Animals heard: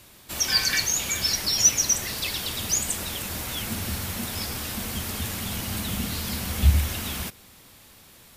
Amethyst Sunbird